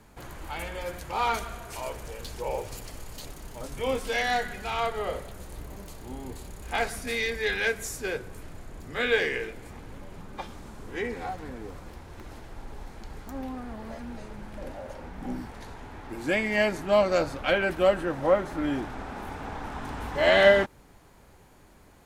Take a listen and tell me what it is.
Place: Berlin Germany
Time: December 2006, 22 h
Mic: Schoeps CCM 5lg Cardioid
Rec: Sound Devices 722